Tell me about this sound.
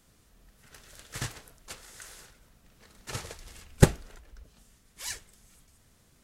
Tent packing
The sound of packing up bags and stuff into a tent, then closing it.
Zip, Tent, Camping